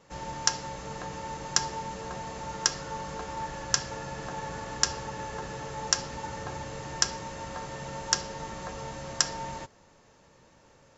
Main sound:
valve